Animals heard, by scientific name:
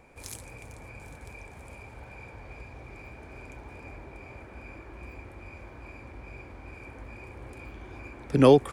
Oecanthus fultoni